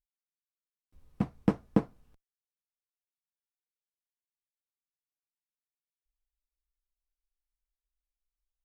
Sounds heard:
door, domestic sounds and home sounds